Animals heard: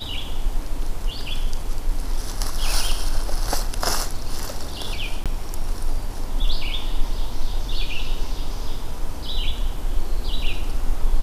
Black-throated Green Warbler, Ovenbird, Red-eyed Vireo